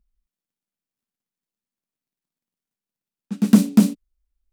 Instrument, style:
drum kit, rock